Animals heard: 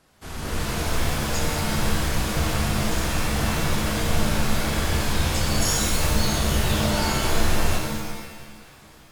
Orange-billed Nightingale-Thrush, Rufous-capped Warbler